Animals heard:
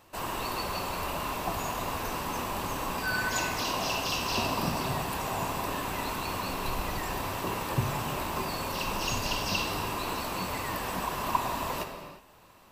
Black-fronted Bushshrike, Cinnamon Bracken-Warbler